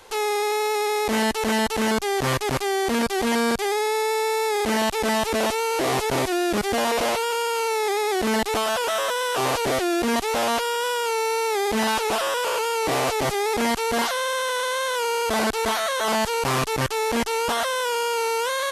When the switch is turned on it creates horrible, distorted, howling glitchy feedback. This sample contains a variety of phrases in C minor at 135 BPM.